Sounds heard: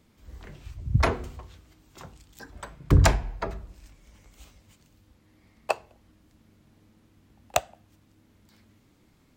door open close, footsteps, light switch